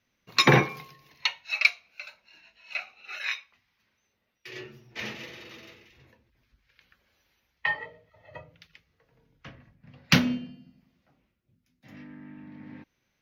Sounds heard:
cutlery dishes, microwave